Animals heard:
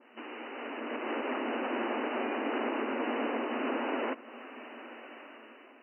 Hermit Thrush